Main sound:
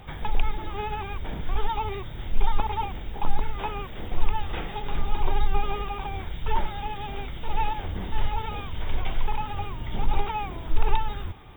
mosquito